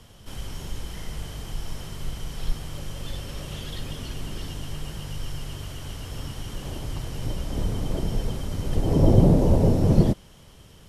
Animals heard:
Orange-fronted Parakeet